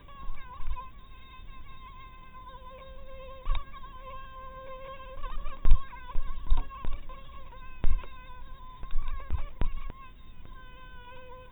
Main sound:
mosquito